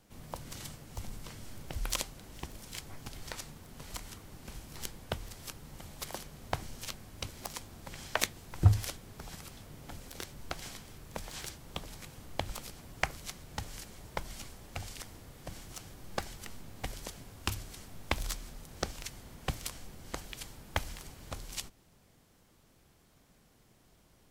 paving 02a socks walk
Walking on pavement tiles: socks. Recorded with a ZOOM H2 in a basement of a house: a wooden container filled with earth onto which three larger paving slabs were placed. Normalized with Audacity.
footstep, footsteps, step, steps, walk, walking